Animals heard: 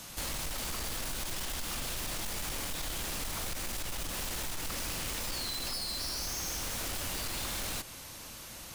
Black-throated Blue Warbler